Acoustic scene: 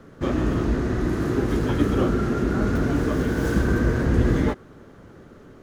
subway